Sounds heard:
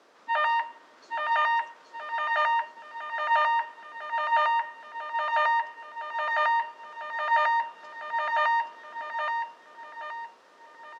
alarm